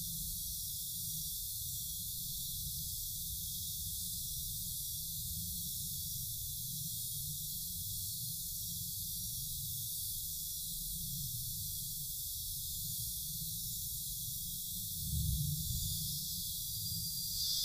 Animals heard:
Gray-backed Camaroptera, White-browed Sparrow-Weaver